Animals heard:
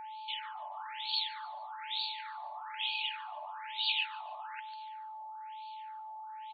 Ovenbird, Red-eyed Vireo